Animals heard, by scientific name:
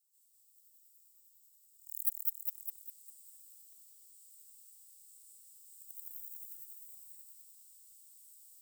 Lluciapomaresius stalii